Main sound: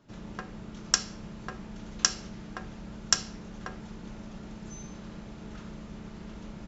valve